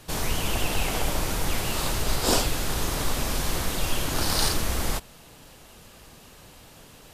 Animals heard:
Red-eyed Vireo, Scarlet Tanager